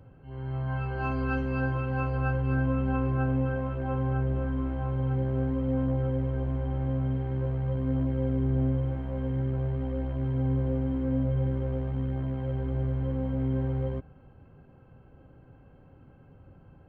Custom pad I created using TAL Sampler.
C2, sample, pad, synthesizer, synth, single-note, loop, ambient, atmosphere, electronic